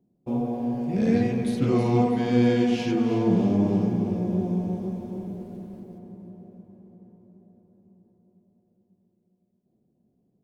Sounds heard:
singing, musical instrument, human voice, music